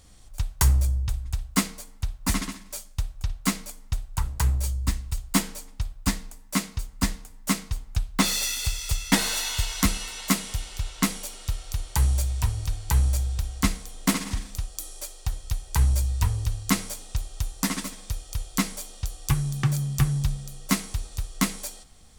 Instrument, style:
drum kit, latin